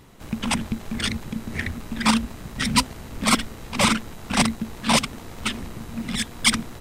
A squeaking noise made by unscrewing a cap off of a microphone
annoying, rrt, screwing, sound, squeak, squeaking, squeek, twisting